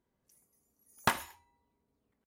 22 Keys Falling to single hit Snare
I hope they are helpful for you! There are many snares, a few kicks, and a transitional sound!
drum, rim, drums, 1-shot, snare